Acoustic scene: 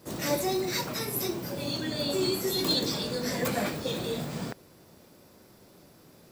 crowded indoor